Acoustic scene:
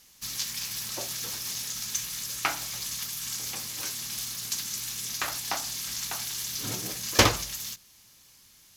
kitchen